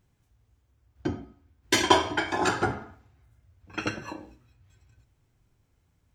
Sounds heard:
cutlery dishes